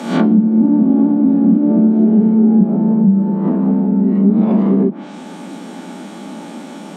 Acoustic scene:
crowded indoor